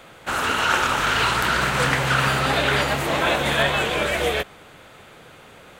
20060413.street.noise02
street ambiance, with people talking and two horse carts passing/ ambiente de calle con gente hablando y dos coches de caballos que pasan